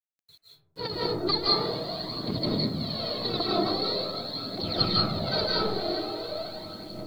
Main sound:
cough